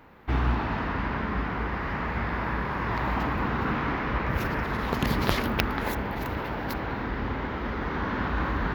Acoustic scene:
street